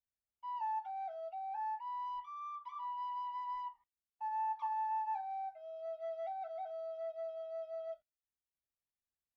Native American flute de-noised and de-breathed
De-noised and de-breathed from SpawnofSirius. Original:
music, flute, e-minor, native-american